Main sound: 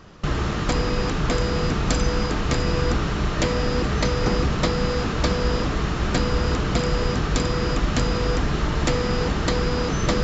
slide rail